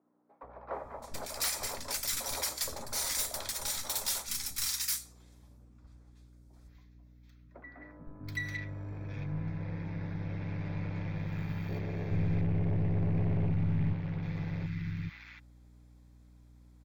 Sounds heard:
cutlery dishes, microwave